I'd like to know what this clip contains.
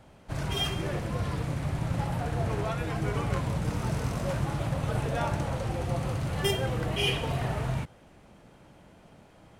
street Haiti active could be market steps people3 +motorcycle engines idle
street Haiti active could be market steps people +motorcycle engines idle